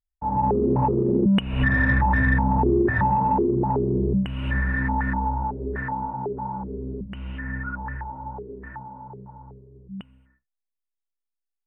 Broken Transmission Pads: C2 note, random gabbled modulated sounds using Absynth 5. Sampled into Ableton with a bit of effects, compression using PSP Compressor2 and PSP Warmer. Vocals sounds to try to make it sound like a garbled transmission or something alien. Crazy sounds is what I do.
ambient, artificial, atmosphere, cinematic, dark, drone, electronic, evolving, experimental, glitch, granular, horror, industrial, loop, pack, pads, samples, soundscape, space, synth, texture, vocal